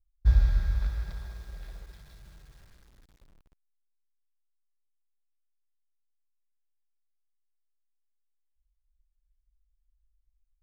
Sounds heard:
bass drum, drum, percussion, musical instrument, music